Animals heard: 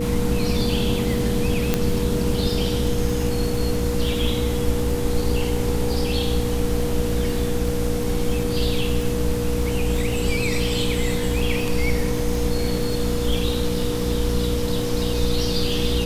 Black-and-white Warbler, Black-throated Green Warbler, Ovenbird, Red-eyed Vireo, Rose-breasted Grosbeak, Veery